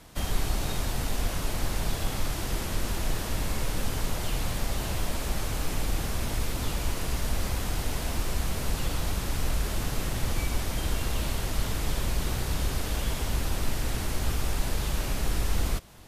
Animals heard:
Blue-headed Vireo, Hermit Thrush, Ovenbird